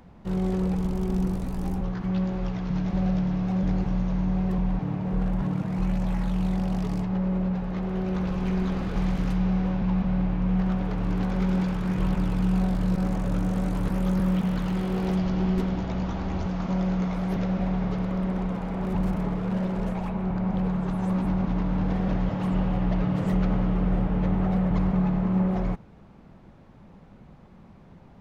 My first excursion into the ambient realm. My friends mimeophon, O-Ctrl, morphagene, X-Pan, Erbe-Verbe and the omnipresent Clouds took me to somewhere I never thought I'd venture. Basically a very simple sound source, sped up and slowed down in segments, granulated and pasted back together. Quite a wet mix. Shake the drops off afterwards...